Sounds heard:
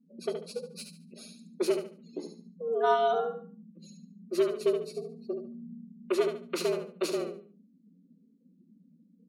human voice